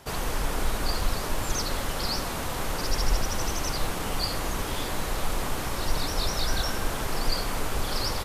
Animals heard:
Dusky Flycatcher, MacGillivray's Warbler, Mountain Chickadee, Mountain Quail